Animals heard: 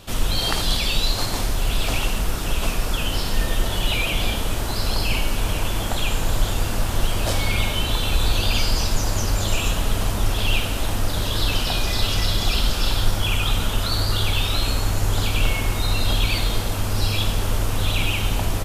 Black-throated Blue Warbler, Blackburnian Warbler, Eastern Wood pewee, Hermit Thrush, Ovenbird, Red-eyed Vireo